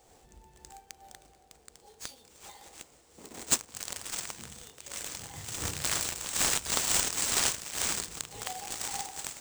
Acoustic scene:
elevator